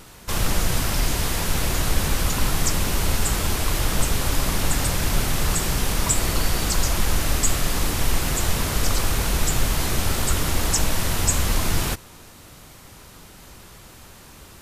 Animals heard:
Black-throated Green Warbler